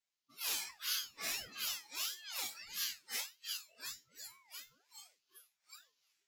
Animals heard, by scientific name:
Dorisiana noriegai